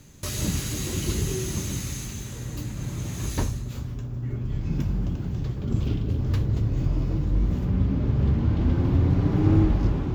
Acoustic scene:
bus